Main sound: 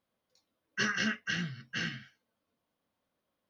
throat clearing